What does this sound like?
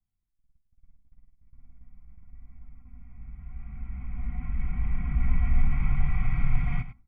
Heavy spaceship fly-by
Sound of a heavy spaceship flying by. Made with Serum, HOFA MS-Pan and Tritik Krush.
I uploaded the source material before panning and distortion as well, so you can build your own fly-by. If you want the same distortion settings, just use the init patch in Krush and turn up the Drive to about 60% and Crush to 30%, adjust to taste.
hover, future, spaceship, drone, exhaust, alien, fly-by, heavy, futuristic, sci-fi, fly, space, sounddesign, sound-design, engine